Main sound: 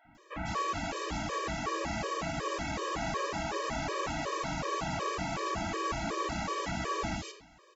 fan